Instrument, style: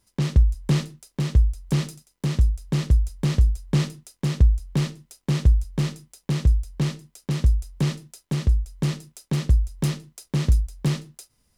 drum kit, latin